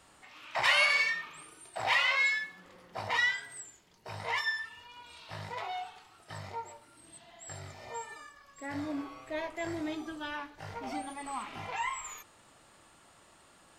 Content warning
Young pigs' slaughter. WARNING: this particular sample is very moving, at least for me. It begins with a cry and slowly fades out as the poor creature dies. Recorded in a country house's open yard near Cabra, S Spain. Sennheiser ME66 + MKH30, Shure FP24 preamp, Edirol R09 recorder. It was very hard for me to record this so I hope it's any use.
EDIT: I feel the need to clarify. This is the traditional way of killing the pig in Spanish (and many other countries) rural environment. It is based on bleeding (severance of the major blood vessels), which is not the norm in industrial slaughter houses nowadays (where stunning is applied previously to reduce suffering). I uploaded this to document a traditional practice - very cruel in my opinion - , for the sake of anthropological interest if you wish. Listeners can extract her/his own ethic/moral implications.